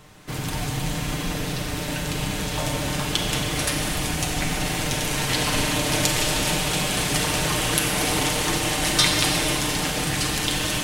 Afternoon thunderstorm in Rio Rancho, New Mexico. Rain, thunderclaps, and ambient noises (birds chirping, cars driving by, dogs barking) audible. Recorded using: Sony MZ-R700 MiniDisc Recorder, Sony ECM-MS907 Electret Condenser.
new-mexico, field-recording, rain, thunderstorm, thunder, ambient